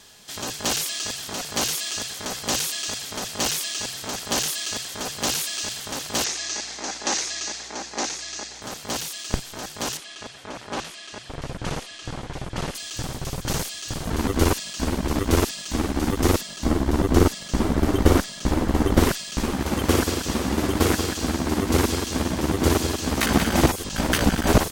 one shot acid loop
Loop, Techno, Acid, shot